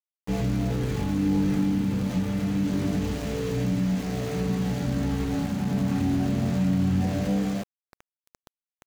Looking out over the city, clouds looming.
ambient, lofi, glitch, drone, dreamy